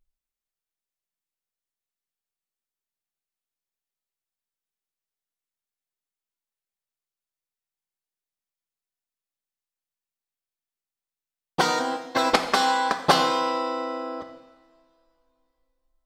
Song1 GUITAR Fa 4:4 80bpms
80, beat, blues, bpm, Fa, Guitar, HearHear, loop, rythm